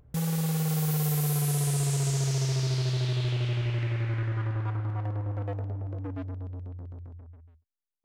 Bassic Noise Sweep 2
sound-effect, fx, rising, sweeper, riser, sweeping, sweep, effect